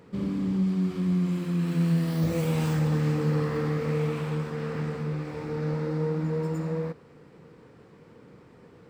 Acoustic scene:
street